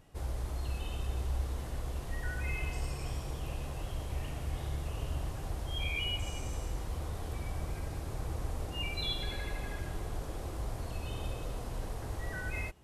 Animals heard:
Scarlet Tanager, Wood Thrush